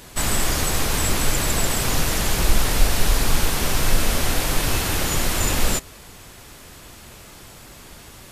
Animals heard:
Golden-crowned Kinglet, Red-breasted Nuthatch